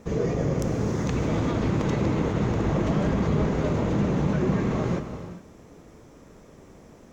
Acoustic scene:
subway